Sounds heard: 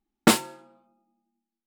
snare drum, drum, percussion, musical instrument, music